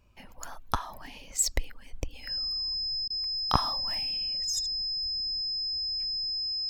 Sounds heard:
whispering, human voice